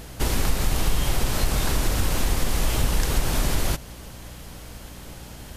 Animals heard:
Hermit Thrush